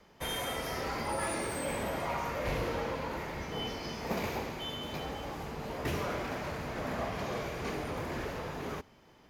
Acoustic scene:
subway station